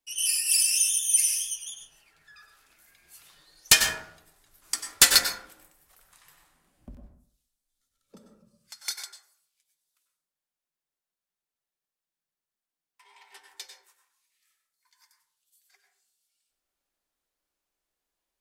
Pretty much what the file name says. Can't remember exactly what made the sound, or what I recorded it with. I think it was the hinge on a metal door.